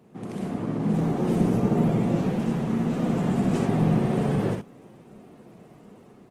driving with city bus
bus travel, driving in city - bus
Recording: Tascam HD-P2 and BEYERDYNAMIC MCE82;